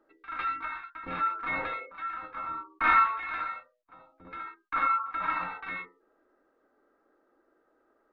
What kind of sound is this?
Metal granulation made with FFT analysis of a voice sound file.